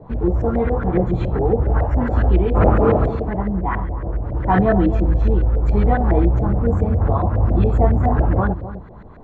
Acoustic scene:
bus